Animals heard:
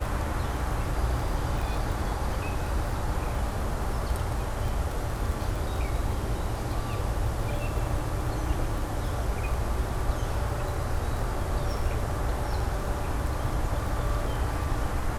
Gray Catbird